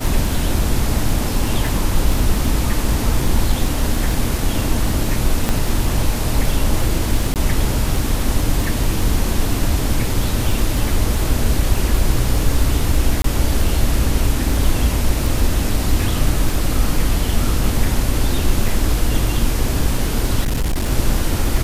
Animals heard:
Red-eyed Vireo